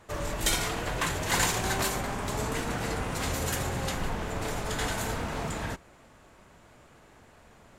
The general ambiance of Lexington Avenue in Manhattan, NYC. Sound of cars, workers, and people walking by.